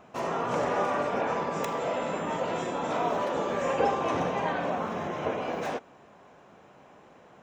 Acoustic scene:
cafe